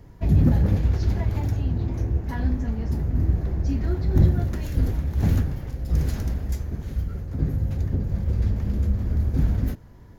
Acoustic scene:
bus